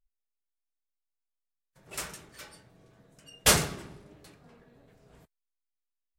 Recorded inside Alexander Building on Eastern Michigan University campus.
shut, school, door, close, open, gym